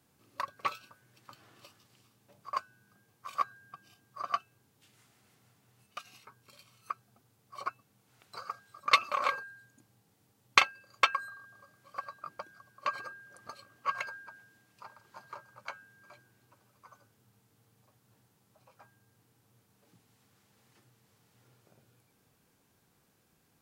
Teacup Rattle walk
Carrying teacups on a tray, which lightly jangle as they move.
It's a raw file, recorded on a SeX1 large Condenser mic.
tea, teacup, crockery, teatime, ADPP, tray, carrying